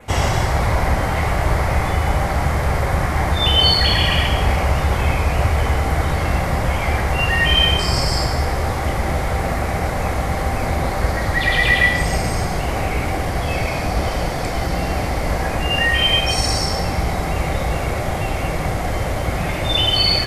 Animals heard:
American Robin, Wood Thrush